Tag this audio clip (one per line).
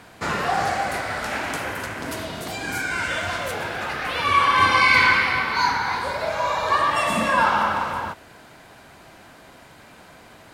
colegiosaobento
colegio
quadra
quadraesportiva